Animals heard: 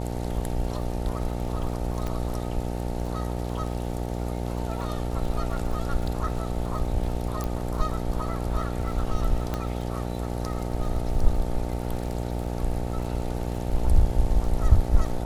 Canada Goose